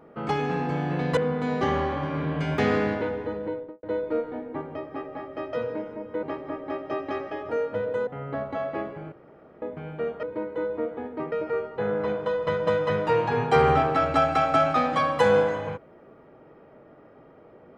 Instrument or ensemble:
solo piano